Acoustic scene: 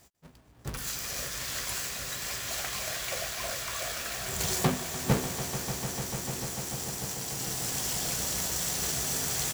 kitchen